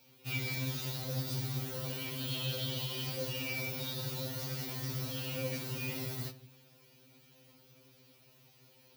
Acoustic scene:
park